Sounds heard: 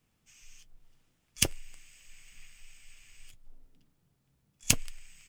fire